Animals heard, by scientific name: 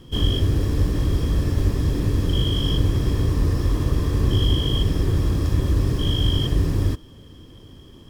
Oecanthus pellucens